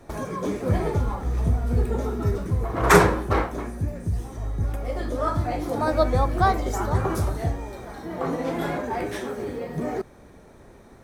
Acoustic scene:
cafe